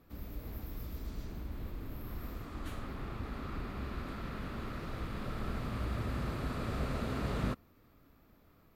Tramway underground
Down at the tubestation at midnight... well, in Hannover/Germany the tramway goes underground in the city center. This clip was recorded on the 06.12.2005 at Aegi station,using the Soundman OKM II and a Sharp IM-DR 420 MD recorder. The tram arrives and leaves shortly after with not so many people about.
binaural, field-recording, tram, underground